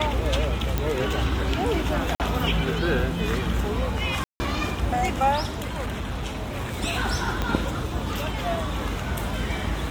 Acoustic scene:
park